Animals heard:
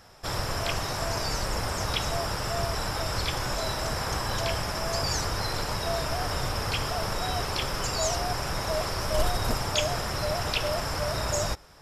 Collared Sunbird, Emerald-spotted Wood-Dove